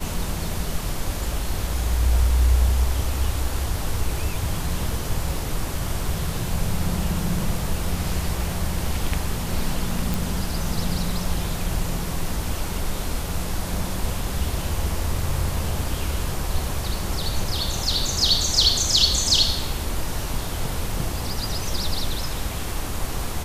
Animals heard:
Magnolia Warbler, Ovenbird